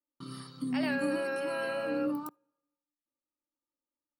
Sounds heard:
speech, human voice